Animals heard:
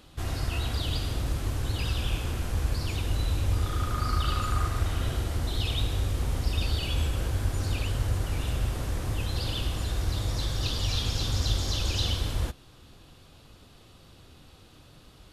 Ovenbird, Red-eyed Vireo, unidentified bird